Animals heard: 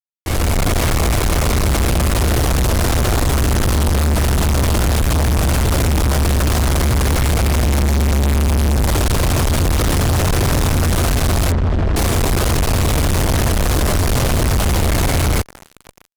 White-breasted Nuthatch